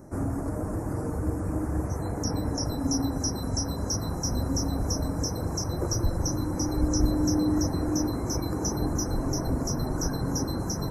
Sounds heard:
bird vocalization and bird call and bird song, bird, wild animals, animal